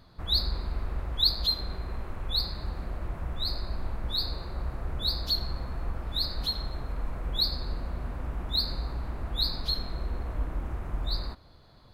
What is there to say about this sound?
Crazy Loud bird, next to the Highway Peripherique in Paris France
n.b. this is a BINAURAL recording with my OKM soundman microphones placed inside my ears, so for headphone use only (for best results)